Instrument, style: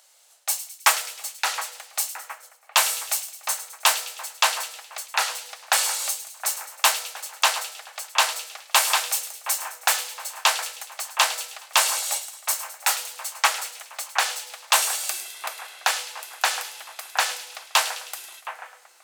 drum kit, funk